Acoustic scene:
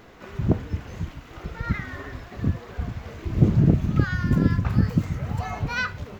park